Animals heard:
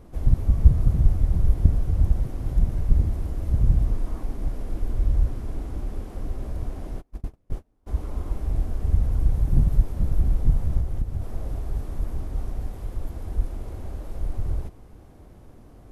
Canada Goose